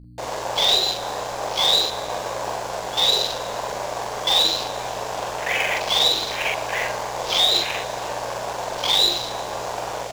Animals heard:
Black-headed Grosbeak, Hermit Thrush